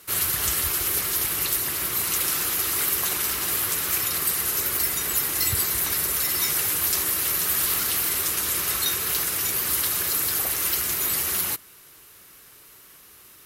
Rain Wind and Windchimes
Truly free sounds with NO strings of any type attached, are almost impossible to find.
Use...enjoy...!
Recorded during a summer rain storm out on my back patio.